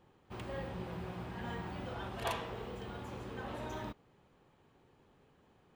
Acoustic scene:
restaurant